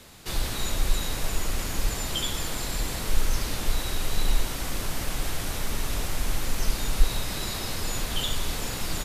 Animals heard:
Golden-crowned Kinglet, Mountain Chickadee, Western Tanager, Yellow-rumped Warbler